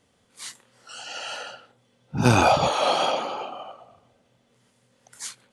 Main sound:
sigh